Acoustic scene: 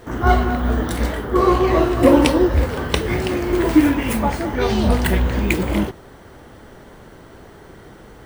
park